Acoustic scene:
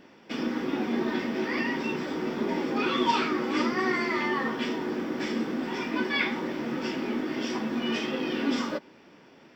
park